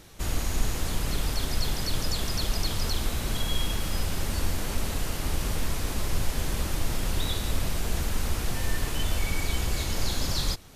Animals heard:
Blue-headed Vireo, Hermit Thrush, Ovenbird